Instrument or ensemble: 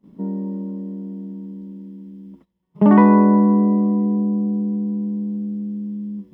electric guitar